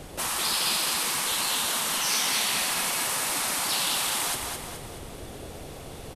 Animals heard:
Red-eyed Vireo, Veery